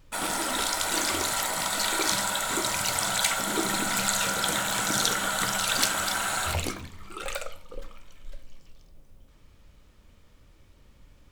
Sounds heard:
water tap and faucet, domestic sounds and home sounds